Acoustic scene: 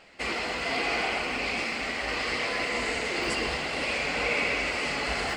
subway station